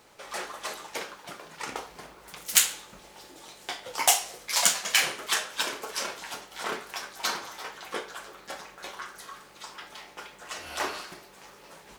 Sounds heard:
dog, domestic animals and pets, animal